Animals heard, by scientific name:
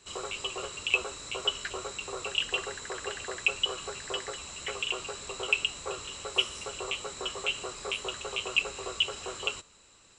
Boana bischoffi, Boana faber, Sphaenorhynchus surdus